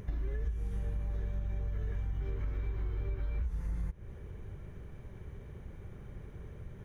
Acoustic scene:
car